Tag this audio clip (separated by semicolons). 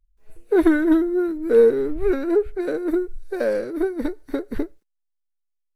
sound; home; foley